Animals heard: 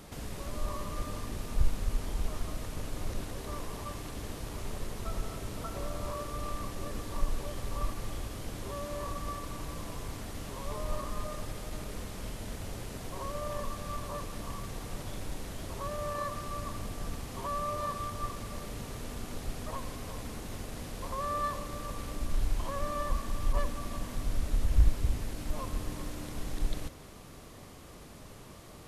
Canada Goose